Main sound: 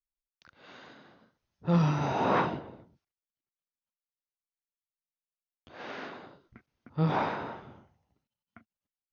sigh